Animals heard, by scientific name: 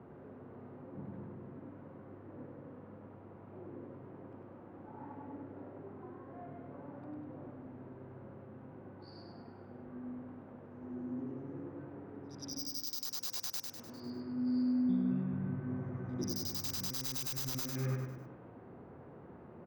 Svercus palmetorum